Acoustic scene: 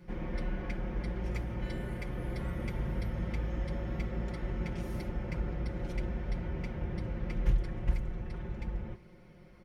car